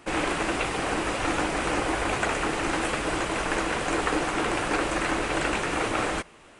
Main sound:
rain